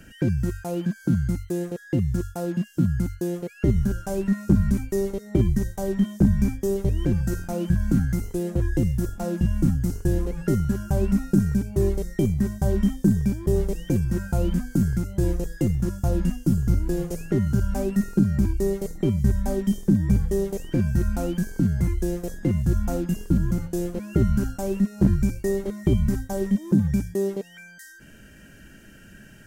Happy Horror
hardcore, hardtek, horro